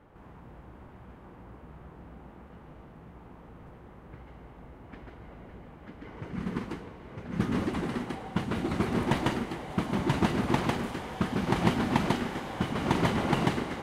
Trains of the Yamanote Line
JR Yamanote Line trains near Okachimachi station, Tokyo. Recorded December 2013.